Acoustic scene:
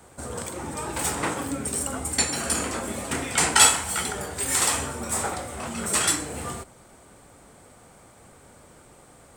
restaurant